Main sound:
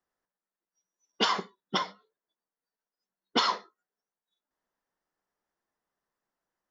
cough